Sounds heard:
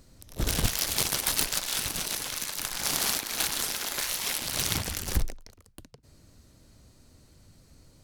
crackle